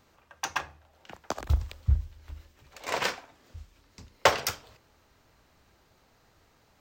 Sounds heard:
footsteps